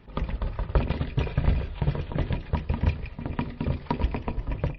Hitting Stairs Suitcase 01
case, drag, effect, hit, hitting, metallic, stairs, suitcase